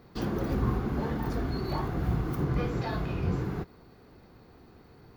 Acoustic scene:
subway